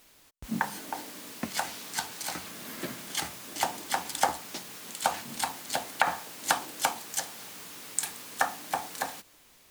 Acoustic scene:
kitchen